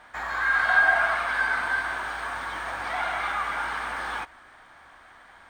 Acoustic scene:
residential area